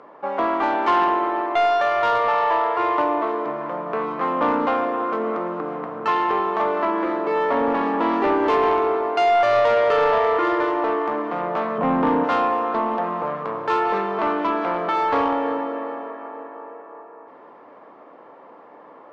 124 BPM, self-made FM8 patch.
string, synth, asdf, swing, fm8, electronic, sinsky, melody